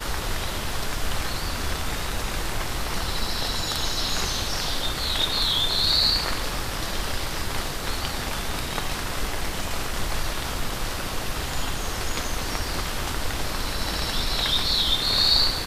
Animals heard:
Black-throated Blue Warbler, Brown Creeper, Eastern Wood pewee, Ovenbird, Pine Warbler